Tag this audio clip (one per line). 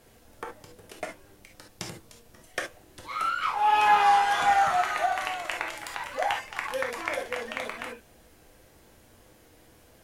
handclap
table
beat
cups